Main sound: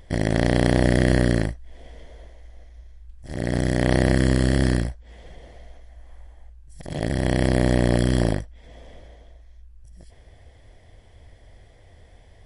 snoring